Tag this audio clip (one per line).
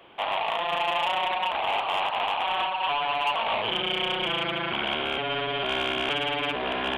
industrial
cold
effect
harsh